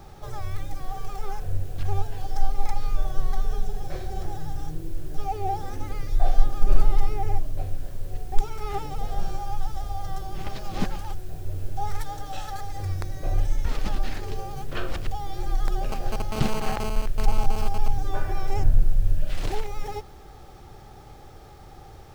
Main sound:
mosquito